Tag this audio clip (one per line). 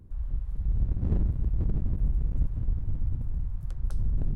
conversation
figure
splashing
rain
dripping
field-recording
raindrops
water
behind
people
person